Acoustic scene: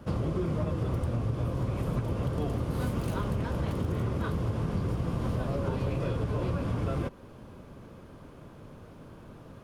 subway